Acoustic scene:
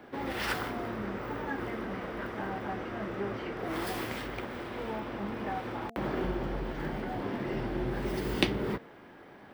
bus